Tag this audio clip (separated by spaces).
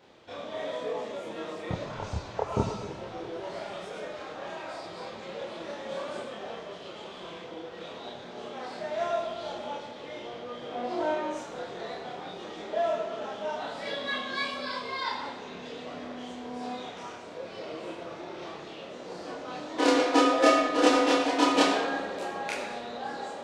Field Recording Stadium